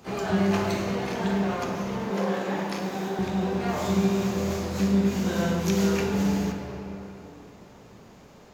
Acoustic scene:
restaurant